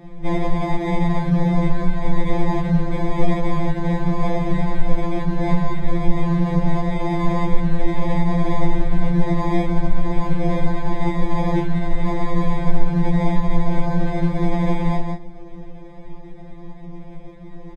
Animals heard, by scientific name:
Boana albomarginata, Boana faber, Scinax alter